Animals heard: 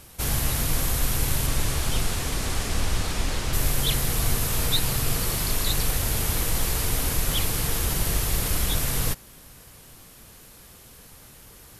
House Finch